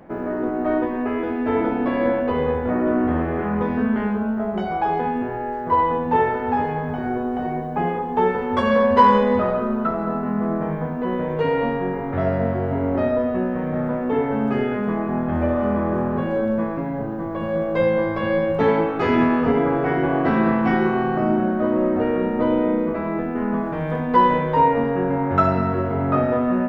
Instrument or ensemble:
solo piano